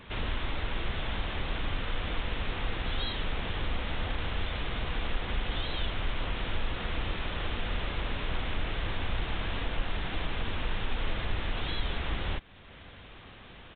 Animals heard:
Hawaii Amakihi